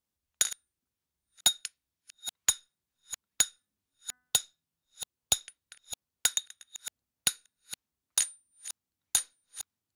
metal hammer clink
Metal hammer striking metal bar making a harsh clinking sound
clink, metallic